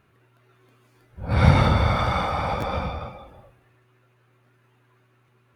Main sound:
sigh